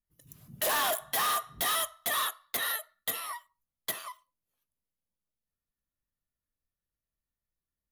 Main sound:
cough